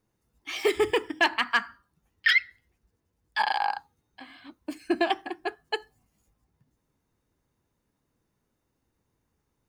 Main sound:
laughter